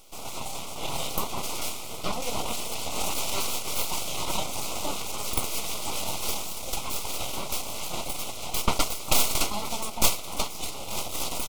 recorded inside of a teashop in paris.
tea, people, talking, interior, french, store, shop, paris